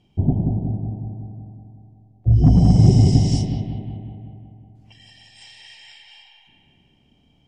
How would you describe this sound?
Underwater effect made by blowing bubbles with a straw.